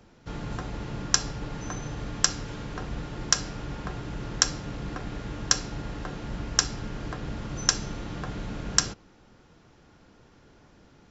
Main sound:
valve